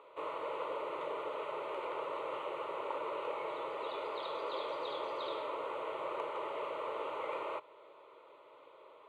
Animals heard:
Ovenbird